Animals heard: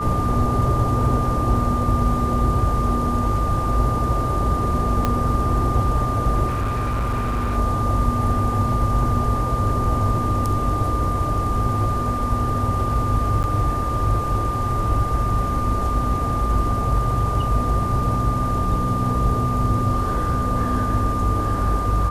American Crow